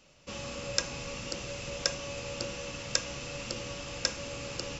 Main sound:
valve